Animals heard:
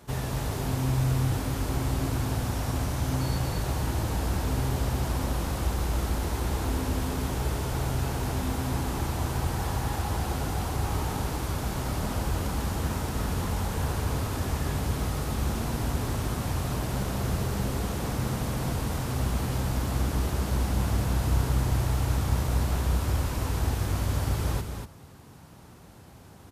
Black-throated Green Warbler